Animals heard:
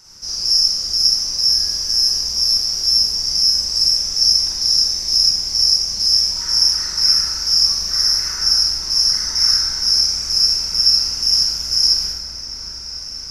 Cinnamon-rumped Foliage-gleaner, Thrush-like Wren, unidentified bird